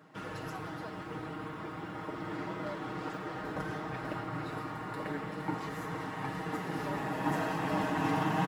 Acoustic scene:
residential area